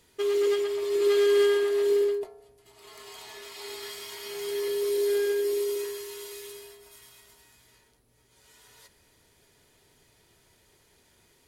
bowed saw
Using a violin bow on the back of a saw.